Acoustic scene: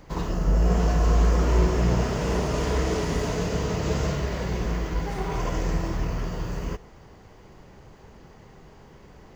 residential area